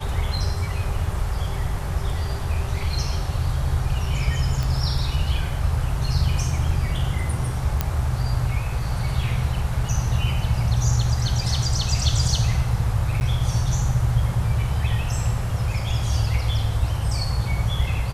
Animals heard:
Gray Catbird, Ovenbird, Yellow Warbler